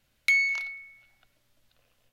MUSIC BOX C# 2
14th In chromatic order.
chimes, music-box